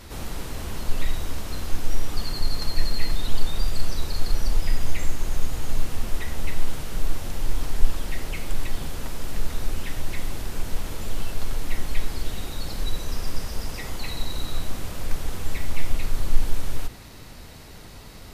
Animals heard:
Hermit Thrush, Winter Wren